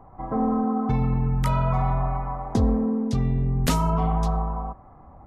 west dreaming
a kind of western slash modern loop you can use it with whatever you want to use it for. made with splash